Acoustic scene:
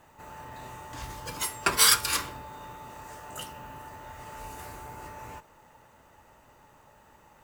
kitchen